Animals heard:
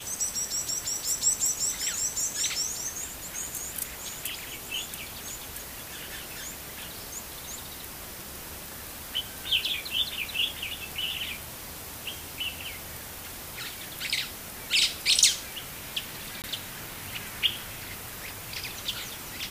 Common Bulbul, Red-cheeked Cordonbleu, White-browed Sparrow-Weaver